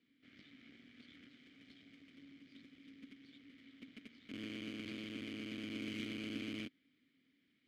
The cell phone radio interference blended with afternoon ambiance by the Garden State Parkway recorded with DS-40 and edited with Wavosaur.